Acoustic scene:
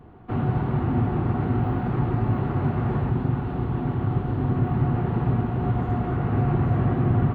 car